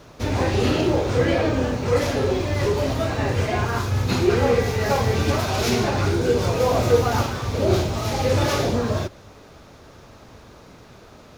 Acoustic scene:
crowded indoor